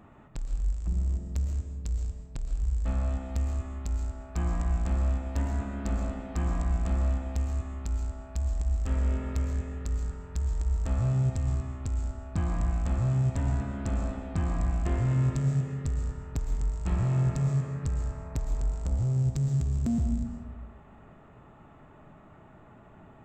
The Pact Full Version
dramatic and minimalist theme with psychadelic salsa piano and some kind of sub dub bass
You can use the full version, just a piece of it or mix it up with 8 bar loopable chunks.
video, bass, retro, salsa, sub, music, loop, pact, dub, game, piano, drama, synth, circus, electro, promise, danger, psychadelic, theme, phantom, loopable, dramatic